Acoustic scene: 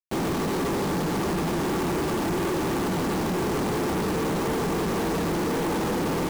subway station